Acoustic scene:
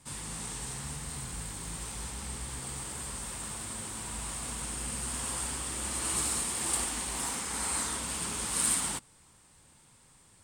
street